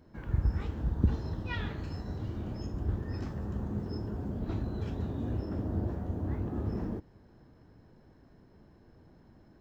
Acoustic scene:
residential area